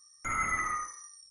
Sad Magic Spell
down, less, reduce, sad